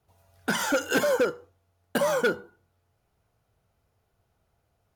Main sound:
cough